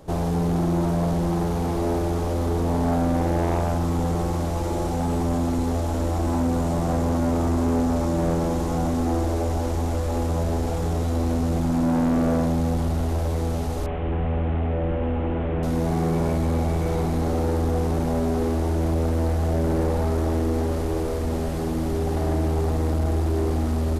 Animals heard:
Pileated Woodpecker